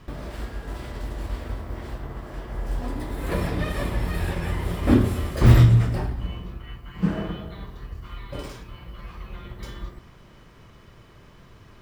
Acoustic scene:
elevator